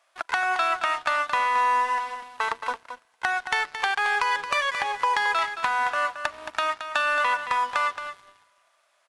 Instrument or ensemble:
acoustic guitar